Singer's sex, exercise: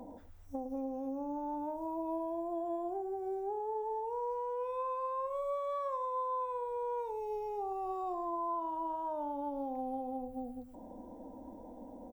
male, scales